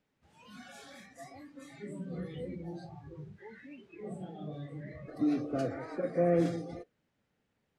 Amusement Park "Prater" in Vienna, Austria (4)
Historical amusement park "Prater" in Vienna, Austria. People talking and laughing, fun rides in the background, no music. XY Recording with Tascam DAT in Vienna, Austria, 2006
ambiance, ambience, amusement, Austria, crowd, field-recording, fun-ride, general-noise, laughing, park, people, Prater, talking, Vienna, voices